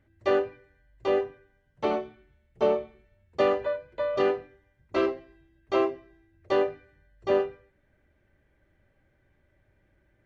zulu 77 G PIANO 4
Roots rasta reggae